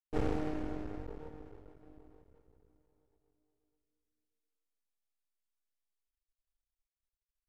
Game Reward
Designed sound meant to work as a game item pick up, bonus or reward feedback.
up, reward, pick, item, pick-up, jackpot, win, level-up, game, check-point, checkpoint